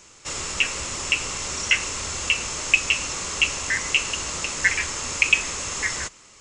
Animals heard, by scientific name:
Boana bischoffi, Sphaenorhynchus surdus